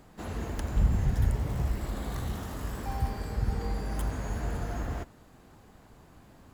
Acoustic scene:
street